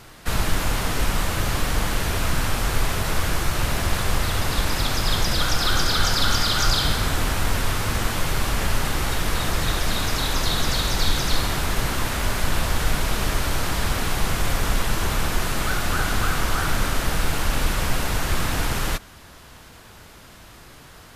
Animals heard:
American Crow, Ovenbird